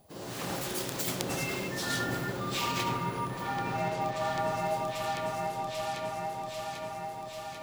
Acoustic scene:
elevator